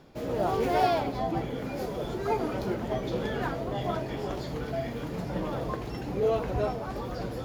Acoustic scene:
crowded indoor